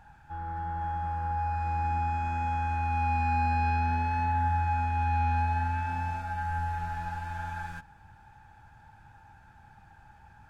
Guitar Wail
Evolving Guitar sound
Guitar, Feedback, Wail, Fuzz, Humm, Time-stretch, Evolving